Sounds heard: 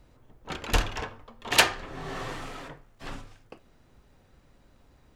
sliding door, door, domestic sounds and home sounds